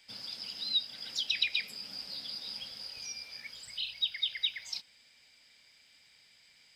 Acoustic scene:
park